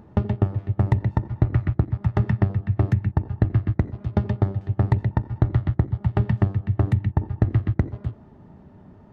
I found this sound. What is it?
Rhythmic loop made with several delays in Numerology